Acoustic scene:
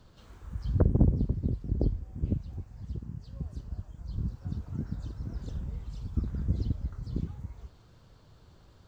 park